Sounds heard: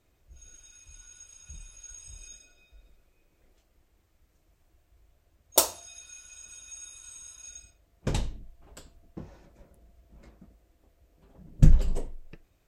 bell ringing, door open close, light switch